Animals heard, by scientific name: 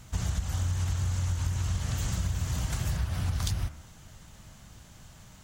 Neotibicen lyricen